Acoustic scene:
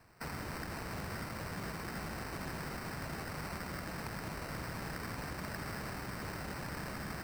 park